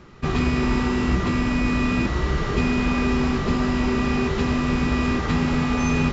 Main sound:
slide rail